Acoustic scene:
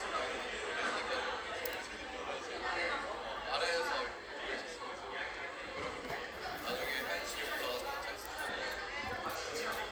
cafe